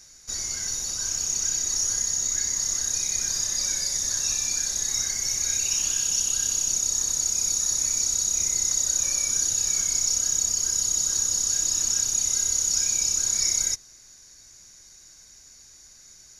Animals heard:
Amazonian Trogon, Buff-breasted Wren, Goeldi's Antbird, Gray-fronted Dove, Hauxwell's Thrush, Horned Screamer, Screaming Piha, Striped Woodcreeper, unidentified bird